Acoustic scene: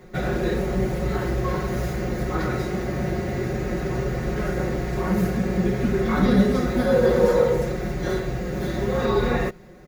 crowded indoor